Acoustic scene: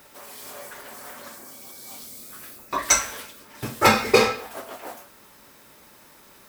kitchen